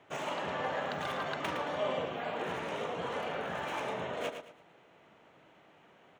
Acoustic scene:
cafe